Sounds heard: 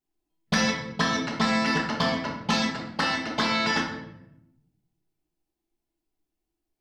guitar, plucked string instrument, musical instrument, music